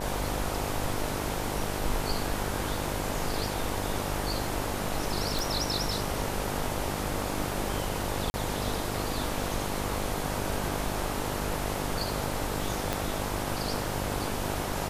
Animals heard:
Dusky Flycatcher, MacGillivray's Warbler, Spotted Towhee